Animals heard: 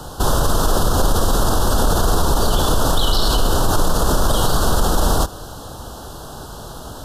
Red-eyed Vireo